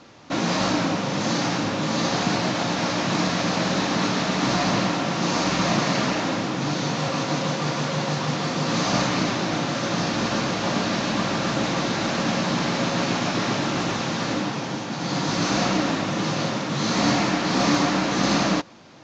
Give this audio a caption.
a take from a car engine